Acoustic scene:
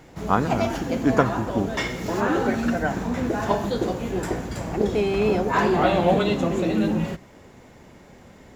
restaurant